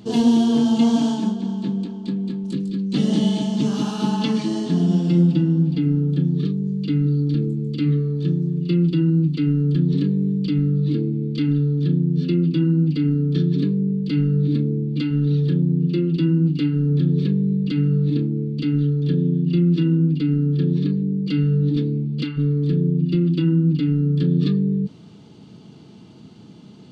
Vcoals used MXL 6036 => ART Studio v3 => computer
Guitar used Sennheiser => FP31 mixer => Tascam DR05.
Edited with Reaper (DAW)
I'm the vocalist and guitar player.
vocals, song, guitar